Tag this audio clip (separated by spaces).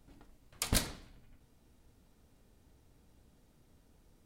close oven